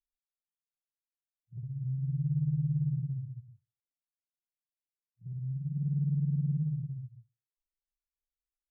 Large herbivorous creature of grasslands (female, quiet) [3 PITCHES]
A sound for a large herbivorous creature (some kind of dinosaur) that dwells in grasslands, for Thrive the game. Made from scratch using Harmor, Vocodex, and some other plugins from Fl Studio 10.
It has some reverb, resonance, vibrato and tremolo for more realism.
vocalization, animal, creature, dinosaur, growl